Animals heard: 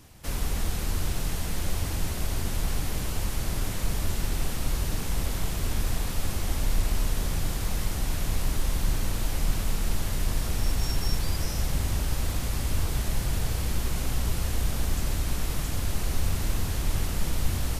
Black-throated Green Warbler